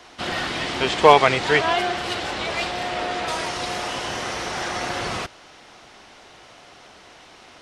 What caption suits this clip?
newjersey OC wundertickets
Discussing tickets at Wonderland Pier in Ocean City recorded with DS-40 and edited and Wavoaur.